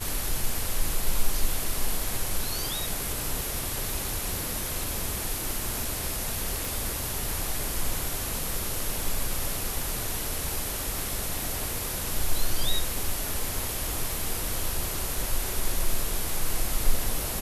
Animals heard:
Hawaii Amakihi